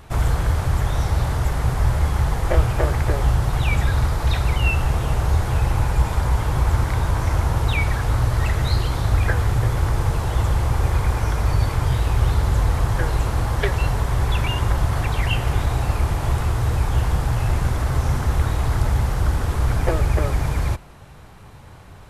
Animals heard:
American Robin, Gray Catbird